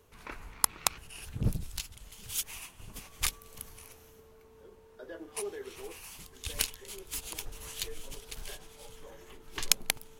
Recorded on November 5th (or thereabouts) from an attic window in Burngreave in Sheffield (UK).